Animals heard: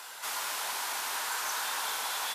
Black-capped Chickadee